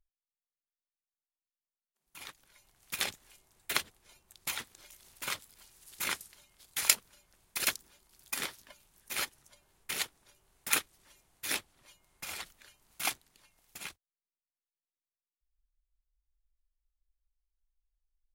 Hoe-work
hoeing the earth with a metal hoe
close perspective
CZ, Czech, Garden, Panska